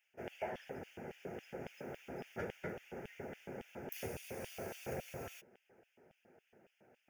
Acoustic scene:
subway